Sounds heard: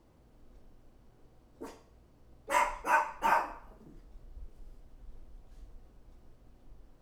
dog, domestic animals and pets, animal